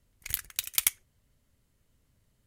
Same thing as Metal Flick 1 really
Recording of me fiddling with my Metal Spud Gun. It makes for some really interesting metal flickety noises. Check out my other sounds for the rest of these metal clicks and flicks!
Recorded with Zoom Q4 Camera Mic